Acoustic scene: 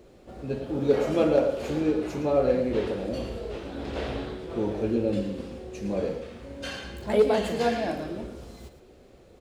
restaurant